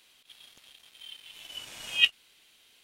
Old TV switching off, with an eerie 50's horror kind of tone to it.
Actually a recording of a hand-cranked generator edited and played backwards.